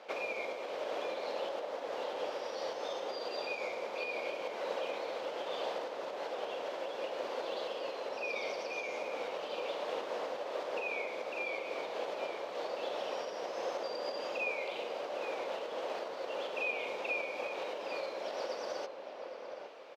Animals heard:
Black-throated Blue Warbler, Black-throated Green Warbler, Red-eyed Vireo, Tufted Titmouse